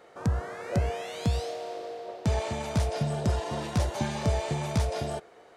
Chorus music - Techno loop.
bass, Chorus, dance, drum-loop, electronic, groovy, kick, loop, music, original, percs, percussion-loop, pipe, quantized, rhythmic, sample, synth, Techno, techno-house, track